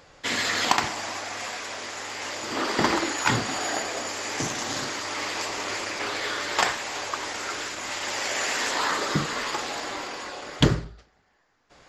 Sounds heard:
door open close, light switch, vacuum cleaner, wardrobe drawer open close